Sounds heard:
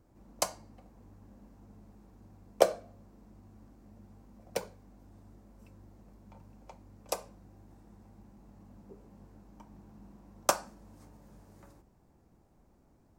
footsteps, light switch